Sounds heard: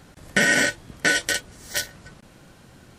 fart